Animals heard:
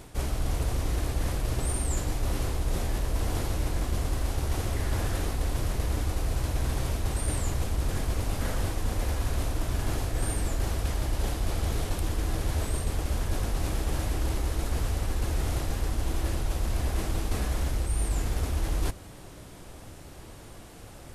unidentified bird